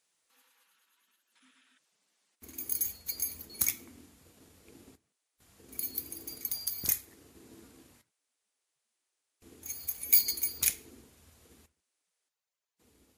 Metallic Keys
noise, metallic